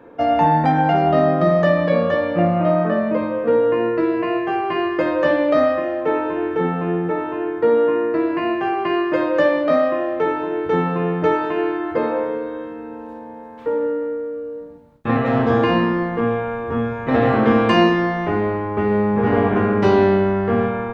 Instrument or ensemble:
solo piano